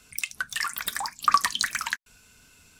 Multiple Drips 001
blop, pour, Game, Water, pouring, Dripping, wave, Sea, aquatic, Drip, aqua, Running, Wet, Lake, crash, Movie, Slap, Run, marine, bloop, Splash, River